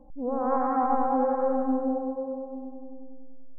Medium pitched "alien moan," FM synth with sweeping vocal formant filtering, vibrato at end. (MIDI 60)
horror, alien, formant, sound-effect, instrument, synth, sci-fi